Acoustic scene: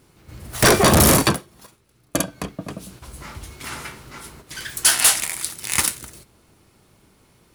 kitchen